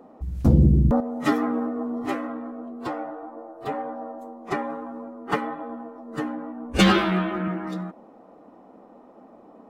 ZZ11DRUM
Hi all, I'm here again. Being retired I have more to do than ever beflore. What you here is one of my miniaturized drums. Don't Believe this drum is only 400x35 millimeters? See that. My smallest drum is only one 1/10 of the one u download now. I had to invent all of my instrumentw, because I have to as I share my bedroom with so much stuff. Enjoy,